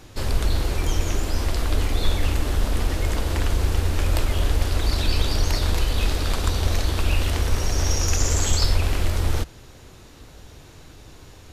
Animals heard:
American Redstart, Magnolia Warbler, Northern Parula, Ovenbird, Red-eyed Vireo